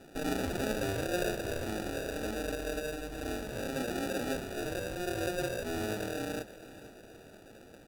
Made in Reaktor 5.
atmospheric, weird